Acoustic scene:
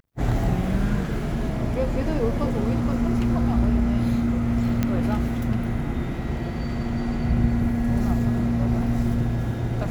subway